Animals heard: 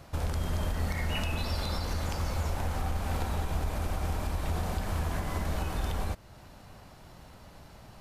Hermit Thrush, Swainson's Thrush